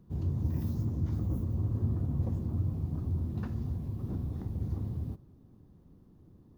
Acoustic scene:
car